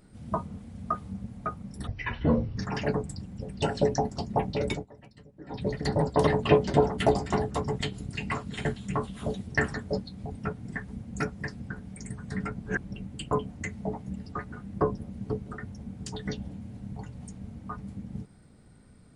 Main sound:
drip